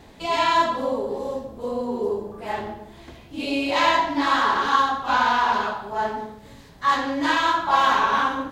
VOC 150310-0960 PH EthnicMusic
Traditional music and dance performed by native people from Banaue (Philippines).
Recorded in March 2015 in Banaue (famous place for its beautiful rice terraces in Philippines).
Recorder : Olympus LS-100 (internal microphones)
Philippines, ethnic, drums, Batad, instruments, drum, language, field-recording, tribal, song, Ifugao, traditional, tribe, Banaue, percussions, gong, music, dance, gongs, native